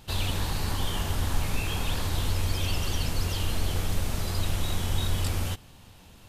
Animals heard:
American Robin, Black-throated Blue Warbler, Chestnut-sided Warbler, Red-eyed Vireo, Veery, Yellow-bellied Sapsucker